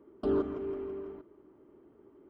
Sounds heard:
organ, keyboard (musical), musical instrument, music